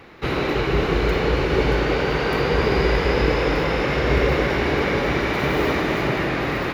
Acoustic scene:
subway station